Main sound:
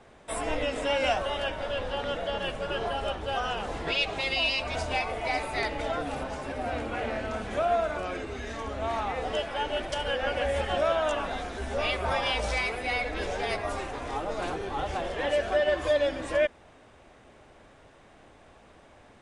shout